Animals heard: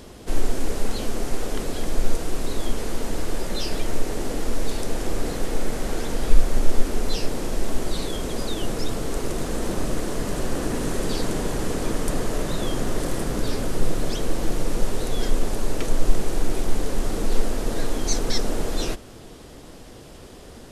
Hawaii Amakihi